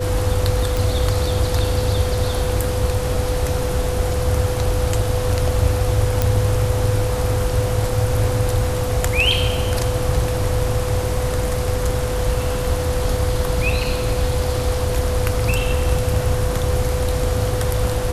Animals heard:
Great Crested Flycatcher, Ovenbird